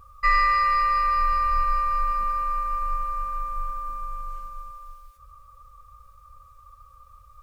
Bowed Bell 01
cymbal cymbals drums one-shot bowed percussion metal drum sample sabian splash ride china crash meinl paiste bell zildjian special hit sound groove beat
china, sound, cymbals, crash, ride, groove, zildjian, hit, special, splash, bell, sabian, bowed, beat, metal, drums, drum, sample, paiste, meinl, percussion, cymbal, one-shot